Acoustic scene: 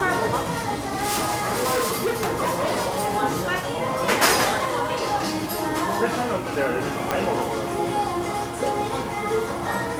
restaurant